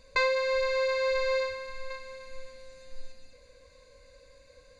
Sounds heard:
keyboard (musical), musical instrument, music